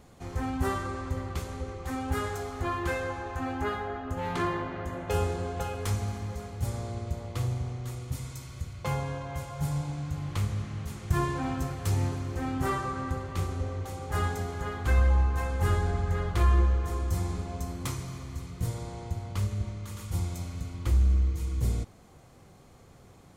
jazz music loop
an 80 BPM Jazz loop made with the Kontakt default library.
jazz, music, loops, game